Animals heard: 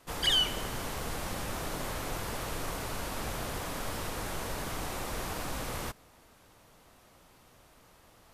Northern Flicker